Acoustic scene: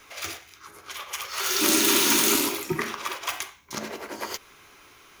restroom